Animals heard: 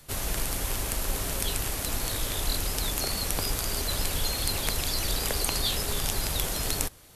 Eurasian Skylark, Hawaii Amakihi